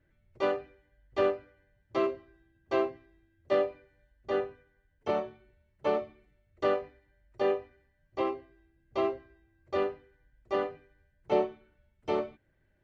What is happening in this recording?
zulu 77 G PIANO 1
Roots rasta reggae